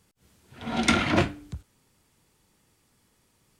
A drawer closing.